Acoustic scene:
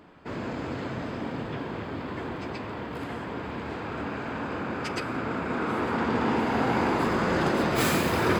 street